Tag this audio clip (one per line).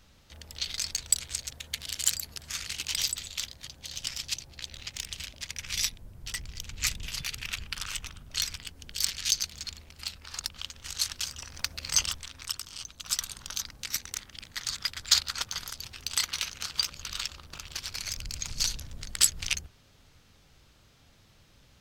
OWI
Shells